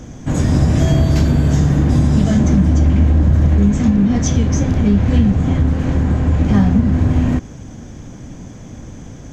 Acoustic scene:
bus